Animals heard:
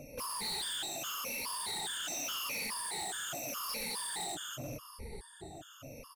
Red-eyed Vireo, Veery